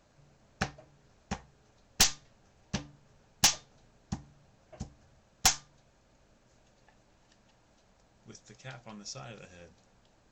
2-liter Sprite bottle hitting the top and side of my head
Plastic 2-liter Sprite Bottle bonking my head in various places. Bottle cap is screwed on tightly and label is intact. Recorded indoors with my Sound Blaster Recon3Di internal microphone array via Audacity 2.0.6.
Audible narrations included between and as part of the following list of subclips.
0:00-0:12 - Bottom (harder end) of the bottle on the middle top of my head
0:12-0:27 - Bottom of the bottle against the side of my head above and behind my right ear
0:27-0:41 - Middle of the bottle (label) on the middle top of my head.
0:41-0:53 - Cap end against the middle top of my head.
2-liter, bonk, bottle, container, effect, hit, hollow, plastic, sprite, thud, thunk